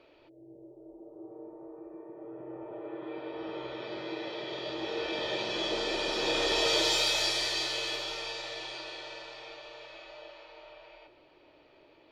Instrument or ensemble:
suspended cymbal